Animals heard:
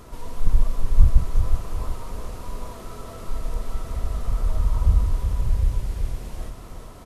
Canada Goose